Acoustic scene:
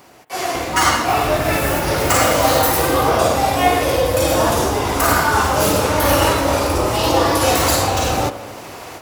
restaurant